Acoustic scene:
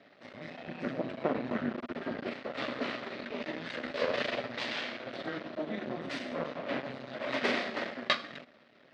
crowded indoor